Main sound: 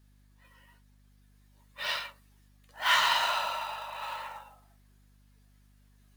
sigh